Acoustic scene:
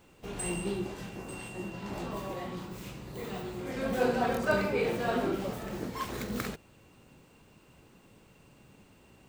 cafe